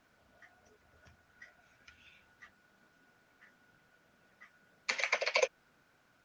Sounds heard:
keyboard typing